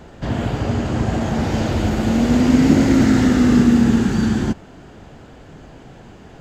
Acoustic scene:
residential area